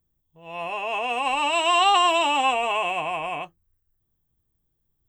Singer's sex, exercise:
male, scales